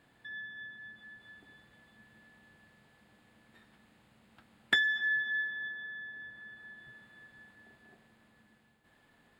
Piano C6 2 keer
In the rehearsal room stands a very detuned piano, the mechanism is out, I plucked the strings and recorded a couple. Here C6 string plucked. Recorded with Sony PCM D50.